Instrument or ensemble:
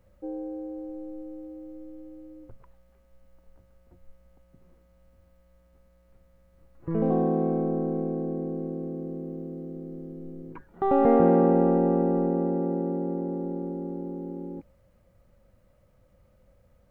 electric guitar